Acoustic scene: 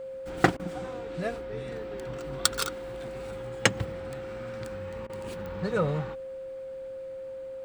car